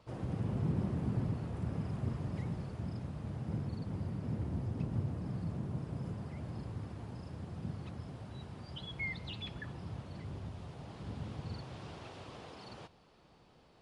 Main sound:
bird chirp